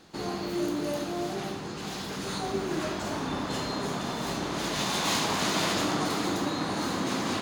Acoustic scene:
restaurant